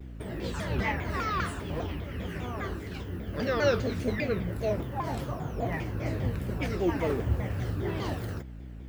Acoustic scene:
park